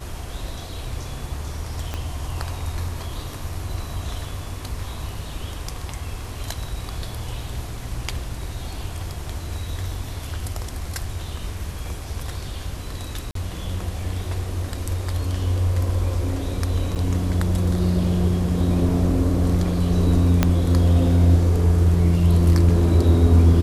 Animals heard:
Black-capped Chickadee, Red-eyed Vireo